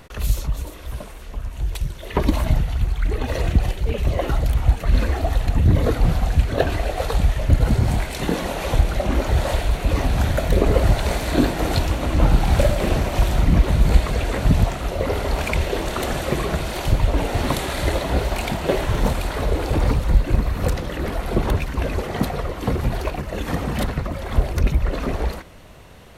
Paddle bridge
paddling under Pontoon bridge, Ireland